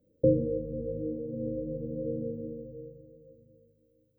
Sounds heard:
organ, keyboard (musical), musical instrument, music